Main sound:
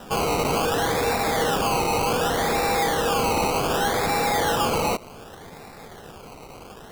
fan